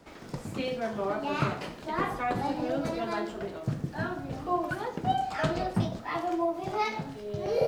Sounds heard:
chatter, human group actions